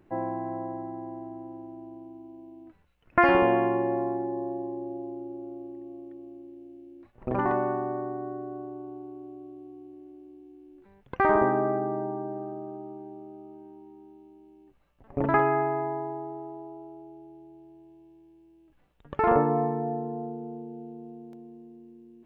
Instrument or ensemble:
electric guitar